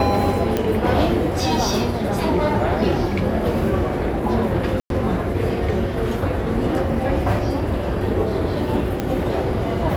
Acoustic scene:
crowded indoor